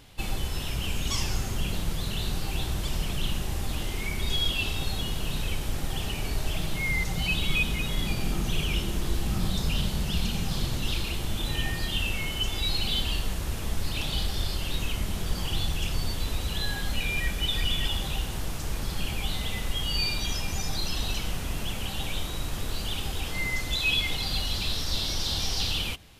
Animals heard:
Eastern Wood pewee, Hermit Thrush, Ovenbird, Red-eyed Vireo, Yellow-bellied Sapsucker